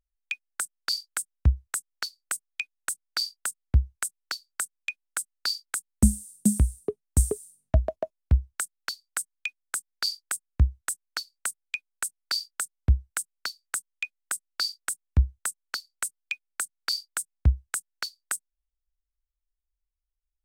West Side Bike Beat
A little beat made in Garageband v10.3.4. Uses the Boutique 78 beat machine at 105 bpm for a dainty and quirky sound.
Credit Marc Ella Roy and link to this page if you use this beat! Thanks!
105-bpm, beat, beat-machine, beats, cheery, drum-loop, fun, garage, happy, lofi, loop, music, percussion-loop, quirky, rhythm, song